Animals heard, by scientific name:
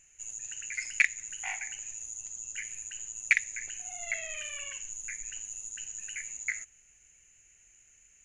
Boana raniceps, Dendropsophus minutus, Leptodactylus podicipinus, Physalaemus albonotatus